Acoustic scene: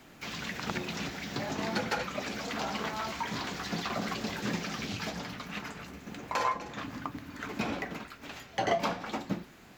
kitchen